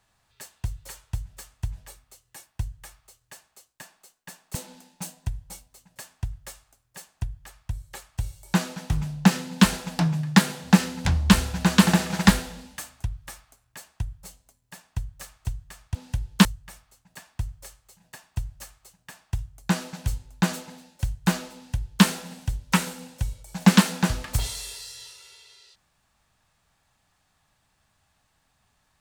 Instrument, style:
drum kit, neworleans